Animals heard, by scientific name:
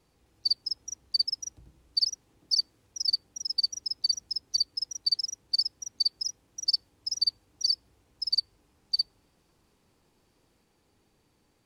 Acheta domesticus